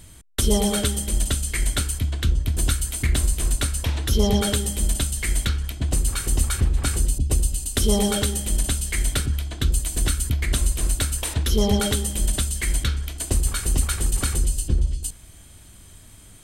ELECTRO LOOP
electro synth loop
electro, house, loop, synth, techno